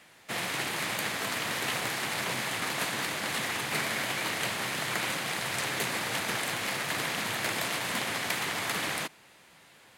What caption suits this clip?
Slight EQ (2 DB highs and Low Cut).